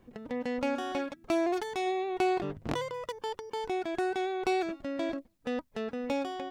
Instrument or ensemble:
acoustic guitar